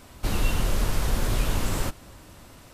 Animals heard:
Black-capped Chickadee, Hermit Thrush, Red-eyed Vireo